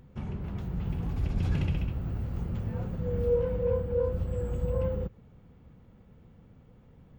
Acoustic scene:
bus